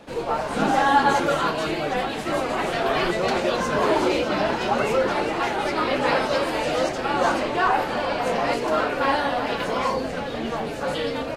crowd int medium dense active fun McGill students cafeteria eating area Montreal, Canada
active, cafeteria, Canada, crowd, dense, fun, int, McGill, medium, Montreal, students